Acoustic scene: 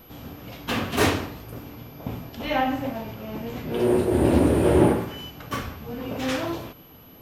restaurant